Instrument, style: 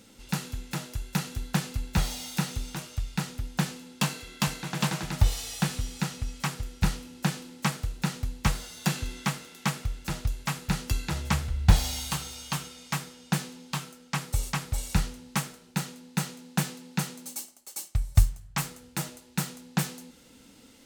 drum kit, soul